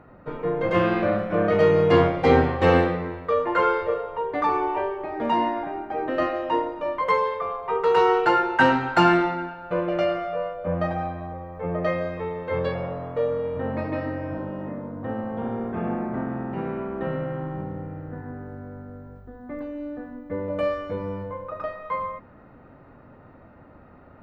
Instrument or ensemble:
solo piano